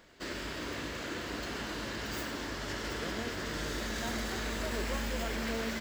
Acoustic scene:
street